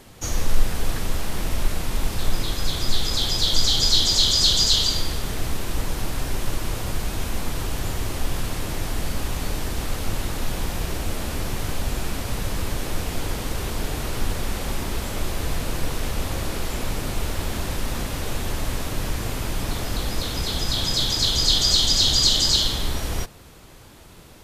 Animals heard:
Black-throated Green Warbler, Ovenbird